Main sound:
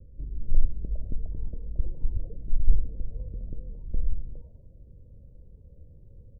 mosquito